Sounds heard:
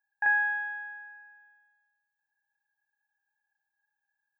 piano, keyboard (musical), musical instrument, music